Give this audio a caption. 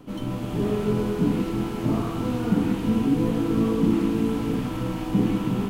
110806-pause in oure ambience5
06.08.2011: seventh day of ethnographic research about truck drivers culture. second day of three-day pause. Oure in Denmark, fruit-processing plant. ambience: music listening to the radio (from the truck parking next to ours truck) , passing by truck bringing in blackcurrant.